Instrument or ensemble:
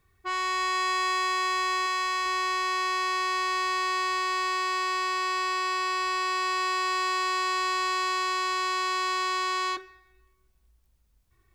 accordion